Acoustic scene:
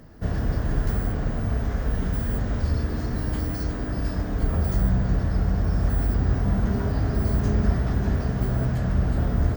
bus